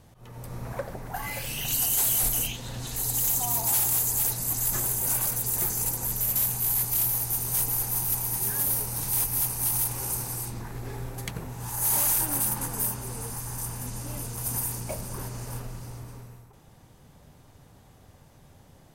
Coho - Milk Steamer
This is a recording of the milk steamer/frother at the Coho at Stanford. I recorded this with a Roland Edirol.
aip09, cafe, coffee, froth, frother, latte, liquid, milk-steamer